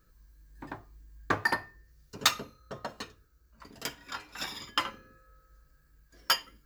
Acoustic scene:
kitchen